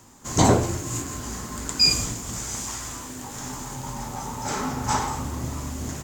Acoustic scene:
elevator